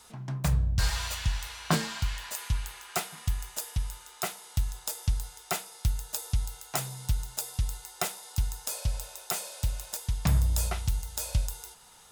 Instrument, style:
drum kit, latin